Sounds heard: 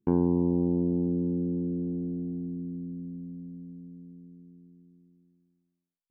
bass guitar, guitar, plucked string instrument, musical instrument, music